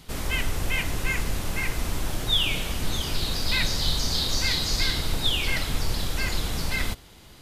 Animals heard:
Ovenbird, Veery, White-breasted Nuthatch